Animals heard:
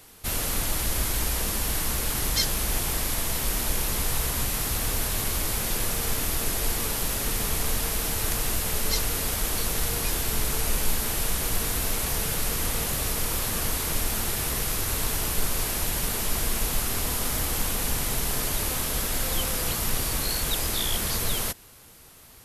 Eurasian Skylark, Hawaii Amakihi